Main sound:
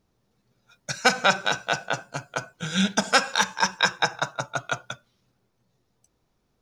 laughter